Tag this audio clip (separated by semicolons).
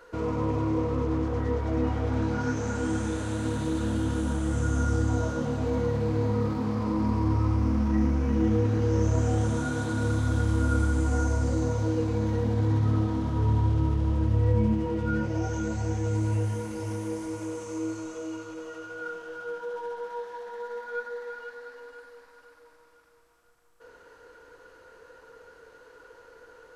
relaxation; loop; ambience; music; atmosphere